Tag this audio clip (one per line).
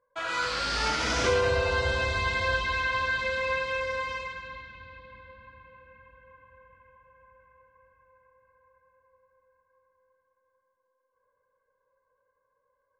Achievement
Level
Quest-Complete
Succes
Up
Winner